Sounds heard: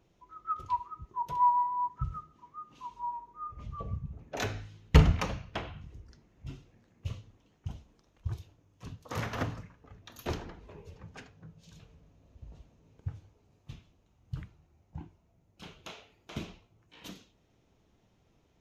door open close, footsteps, window open close